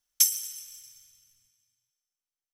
Tambourine Lo
drumpad, studio